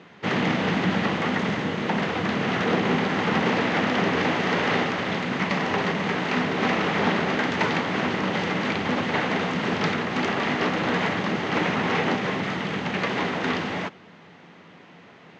Rain On Skylight
A stereo recording of rain on a skylight. Rode NT-4 > Shure FP 24/SD Mix Pre > Sony PCM M10